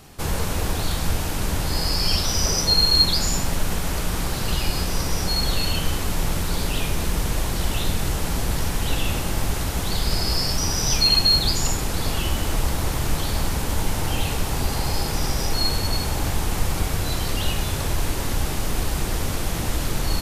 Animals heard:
Black-throated Green Warbler, Red-eyed Vireo